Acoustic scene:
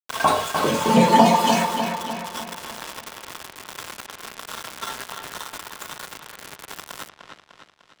restroom